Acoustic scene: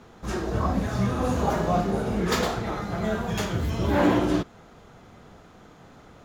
crowded indoor